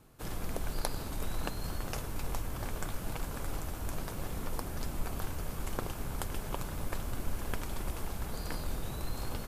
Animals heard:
Eastern Wood pewee